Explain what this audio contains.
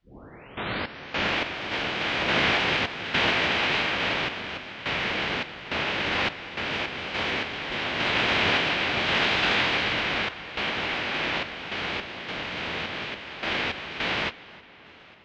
#SOUNDSCAPE
Storm in Vernazza [Italy, 2020-04-10] - recording of the Ligurian Sea taken in Vernazza one of the villages that make up the Cinque Terre.
Sztorm w miejscowości Vernazza [Włochy, 2020-04-10] - nagranie wzburzonego Morza Liguryjskiego u wybrzeża Vernazzy, jednego z pięciu malowniczych miasteczek składających się na Cinque Terre.
coast-path, Europe, waves, storm